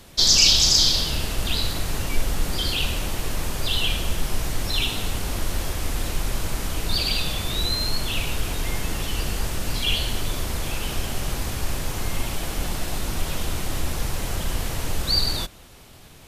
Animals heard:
Eastern Wood pewee, Hermit Thrush, Ovenbird, Red-eyed Vireo